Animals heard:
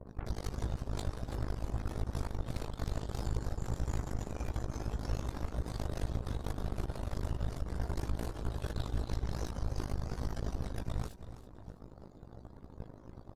Yellow-rumped Warbler